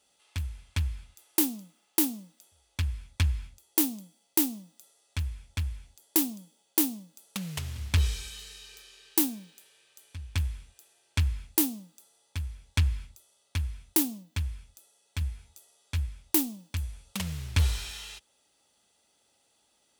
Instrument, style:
drum kit, rock